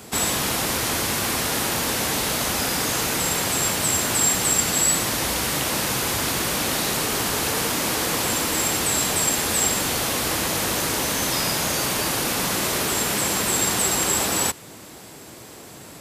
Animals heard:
Black-throated Green Warbler, Golden-crowned Kinglet